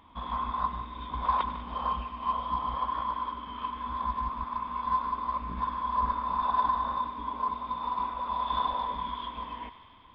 This is a simulation to a organic fluid song
liquid, medical, fluid, organic